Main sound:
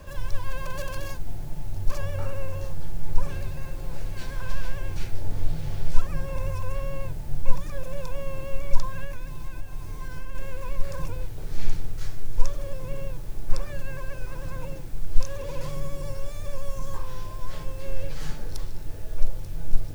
mosquito